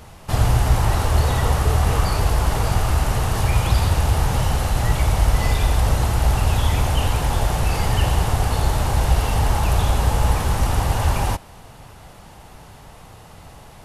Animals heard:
Gray Catbird